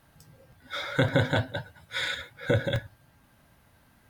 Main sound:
laughter